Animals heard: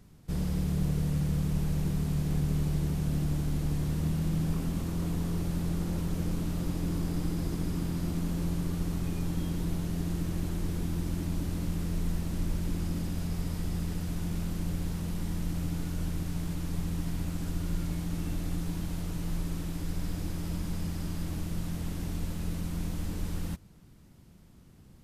Dark-eyed Junco, Hermit Thrush